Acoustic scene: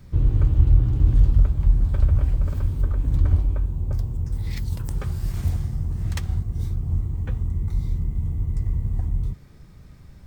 car